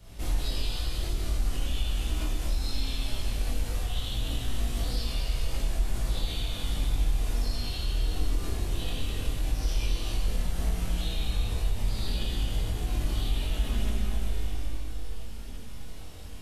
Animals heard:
Red-eyed Vireo